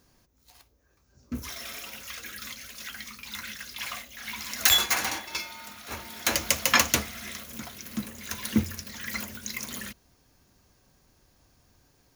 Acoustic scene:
kitchen